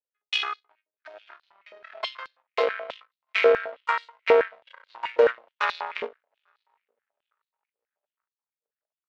Song1 PIANO Fa 4:4 80bpms
Fa, bpm, Chord, 80, Piano, blues, HearHear, loop, rythm, beat